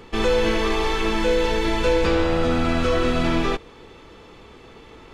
Epic Trailer Background Music
Genre: Epic Orchestra, Trailer
Well, my ears got blown because of this but it worth the risk.
trailer, orchestra, epic, background, music